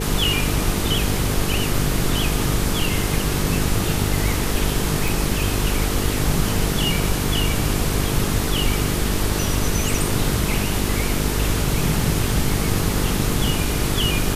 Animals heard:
American Robin, Brown-headed Cowbird